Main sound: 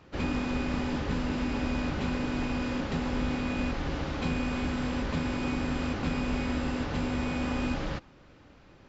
slide rail